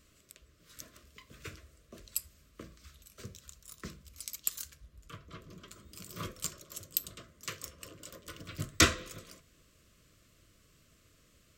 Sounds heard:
door open close, footsteps, keychain